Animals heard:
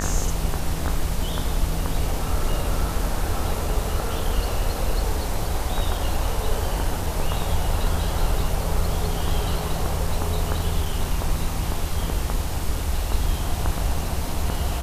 Blue-headed Vireo, Red Crossbill